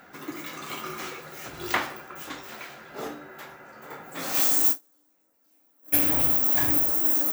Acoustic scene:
restroom